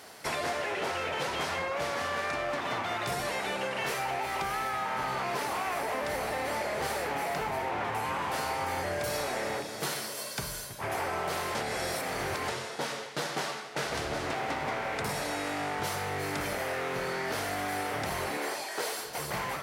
Jammin with Snapper
I got the drum track from Snapper4298
Had fun this morning jammin' with him.
hard, metal, Rock, jam, 4298, loop, snapper